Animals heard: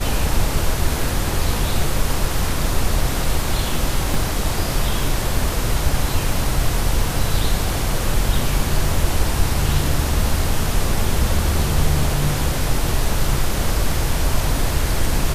Red-eyed Vireo